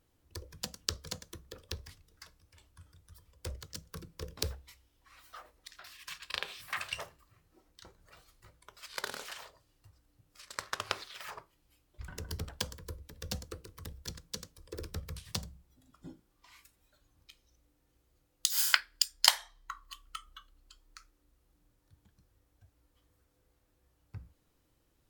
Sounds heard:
keyboard typing